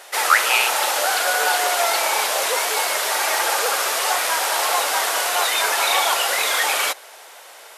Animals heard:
Southern Fiscal